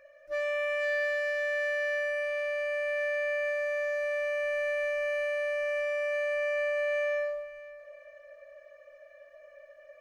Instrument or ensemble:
tenor saxophone